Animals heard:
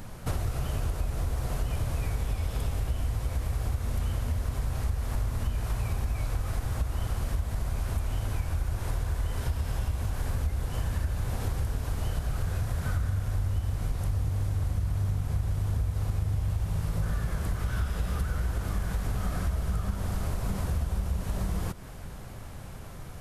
American Crow, Tufted Titmouse